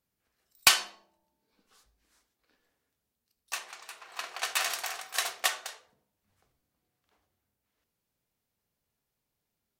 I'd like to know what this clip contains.
different noises produced with the screws, nails, buts, etc in a (plastic) toolbox
tools, garage, mechanics, cabinet, toolcase